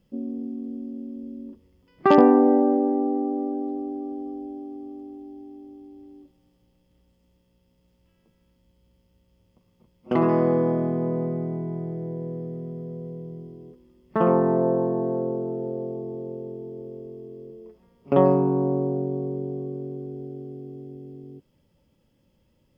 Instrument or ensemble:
electric guitar